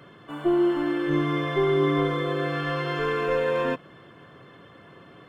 Electric Dream Ambient
A dreamlike ambient electronic track. Digital and hypnotic sounding.